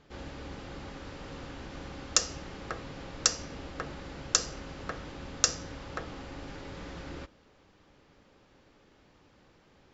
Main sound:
valve